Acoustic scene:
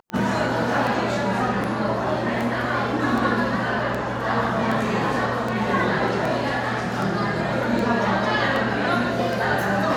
crowded indoor